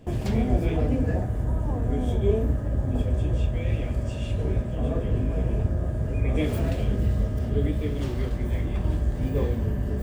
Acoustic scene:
crowded indoor